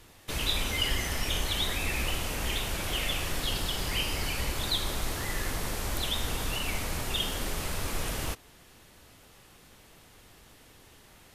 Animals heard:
American Robin, Hermit Warbler